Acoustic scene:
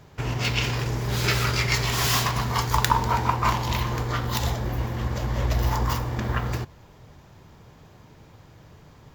restroom